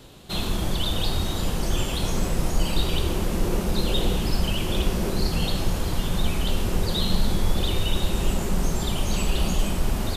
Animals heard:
Black-throated Green Warbler, Blackburnian Warbler, Eastern Wood pewee, Red-eyed Vireo